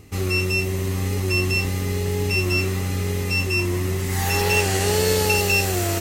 The dying droid by Tony
This is audio I recorded of my husband using his ten year old decrepit Constant Positive Air Pressure sleeping machine. I was trying to convince him that he needed a new one. The variety of sounds he and it managed to make is extraordinary. The intermittent beeping is the machine's warning sound.
When I played it for him he cried laughing. I hope you find it useful for something.
You'll be please to know his new machine is whisper quiet.
alien, bed-recording, beeping, breathing, CPAP, rumble, sad, toot, wheezing